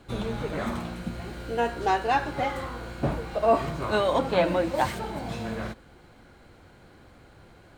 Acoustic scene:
crowded indoor